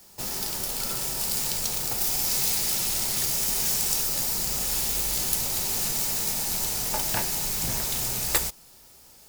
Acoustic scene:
restaurant